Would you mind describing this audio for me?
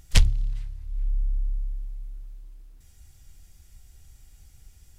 Balloon Bass 04
Balloon Bass - Zoom H2